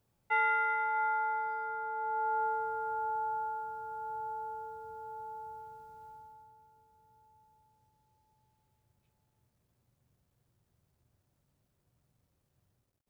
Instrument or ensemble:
tubular bells